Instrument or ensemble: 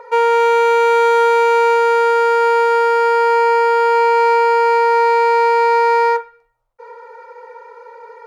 tenor saxophone